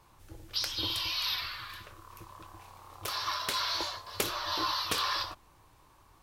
i made this with by swinging a toy lightsaber.